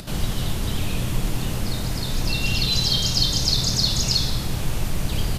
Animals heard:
Hermit Thrush, Ovenbird, Red-eyed Vireo